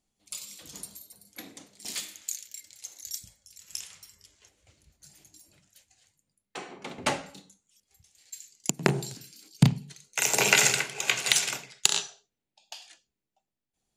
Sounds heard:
door open close, keychain, light switch